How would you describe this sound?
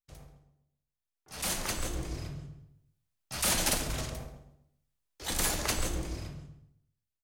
LATCH (Metallic)
Metallic "latching" sounds
machine, metal